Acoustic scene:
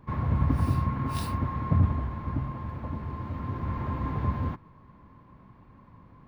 car